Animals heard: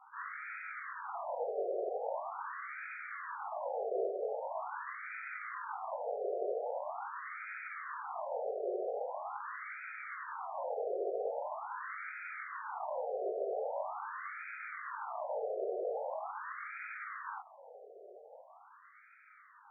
Hermit Thrush